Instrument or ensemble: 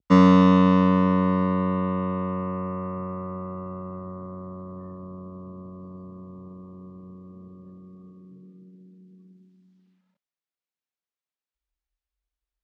harpsichord